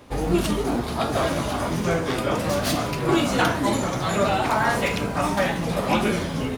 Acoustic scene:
crowded indoor